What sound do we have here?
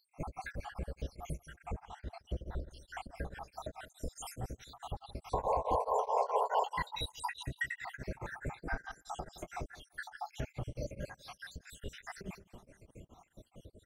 Recorded in Bangkok, Chiang Mai, KaPhangan, Thathon, Mae Salong ... with a microphone on minidisc